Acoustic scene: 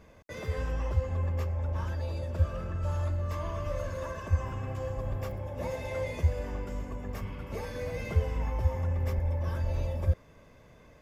car